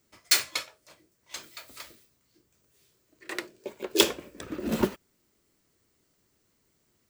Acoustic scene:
kitchen